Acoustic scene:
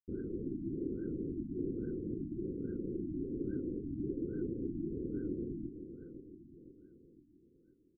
street